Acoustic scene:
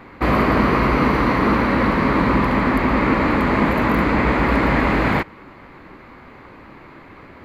street